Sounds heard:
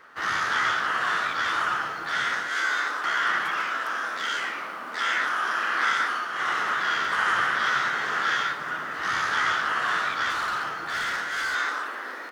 crow, bird, wild animals, animal